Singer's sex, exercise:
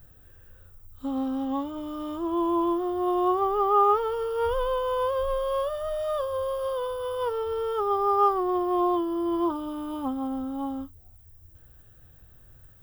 female, scales